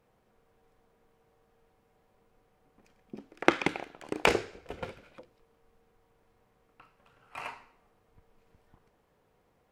plastic lid opening
opening a plastic container and placing the lid down. recorded using Marantz professional recorder with shotgun mic